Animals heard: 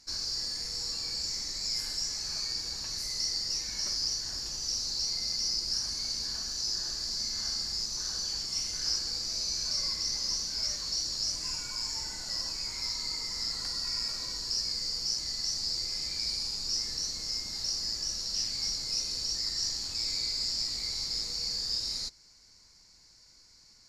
Black-faced Antthrush, Hauxwell's Thrush, Mealy Parrot, unidentified bird